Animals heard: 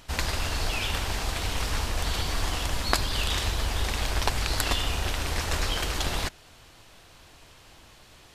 Eastern Wood pewee, Red-eyed Vireo